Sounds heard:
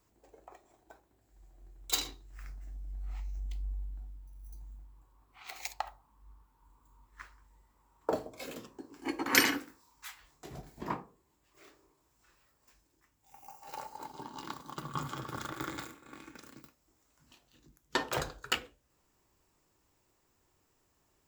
cutlery dishes